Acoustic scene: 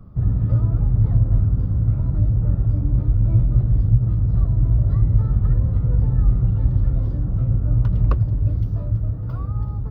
car